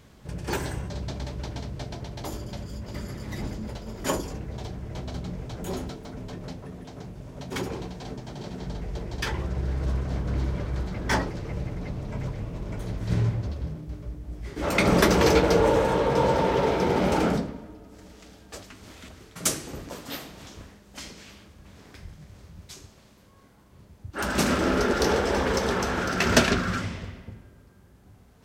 An elevator trip in old panel 9th floor USSR house.
Wall-button
press: elevator call.Elevator arrives, doors opens, i walk in.An
elevator trip up from lowest floor to highest.Recorded with Zoom H2,
4-mics mode, then filtered a bit and mixed manually.
doors, close, up, household, elevator, open, house, lift, city